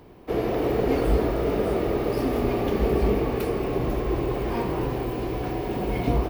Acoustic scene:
subway